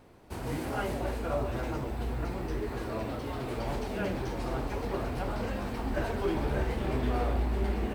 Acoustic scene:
cafe